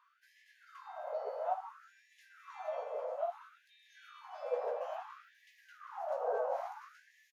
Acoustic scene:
bus